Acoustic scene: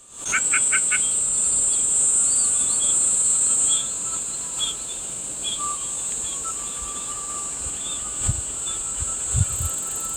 park